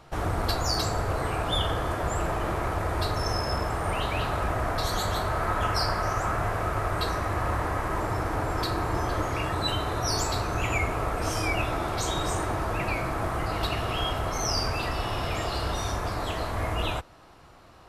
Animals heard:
Gray Catbird, Red-winged Blackbird